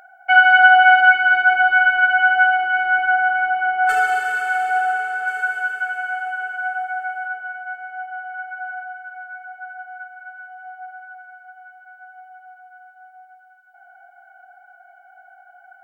LAYERS 013 - FRYDAY is an extensive multisample package containing 128 samples. The numbers are equivalent to chromatic key assignment covering a complete MIDI keyboard (128 keys). The sound of FRYDAY is one of a beautiful PAD. Each sample is one minute long and has a noisy attack sound that fades away quite quickly. After that remains a long sustain phase. It was created using NI Kontakt 4 and the lovely Discovery Pro synth (a virtual Nordlead) within Cubase 5 and a lot of convolution (Voxengo's Pristine Space is my favourite) as well as some reverb from u-he: Uhbik-A.